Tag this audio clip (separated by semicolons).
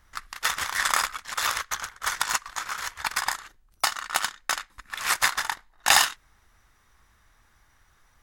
CZ; Czech; Panska; screws